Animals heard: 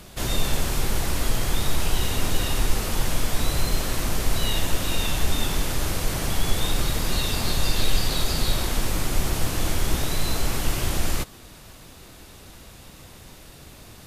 Blue Jay, Eastern Wood pewee, Ovenbird